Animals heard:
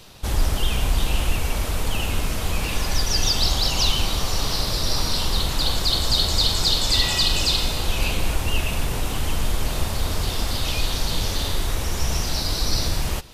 American Robin, Chestnut-sided Warbler, Ovenbird, Red-eyed Vireo, Wood Thrush